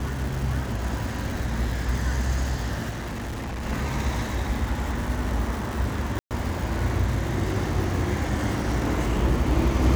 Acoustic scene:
street